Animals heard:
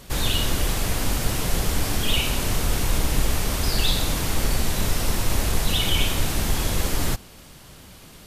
Red-eyed Vireo